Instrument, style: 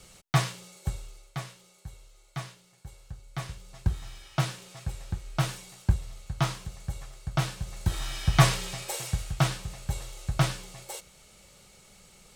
drum kit, rock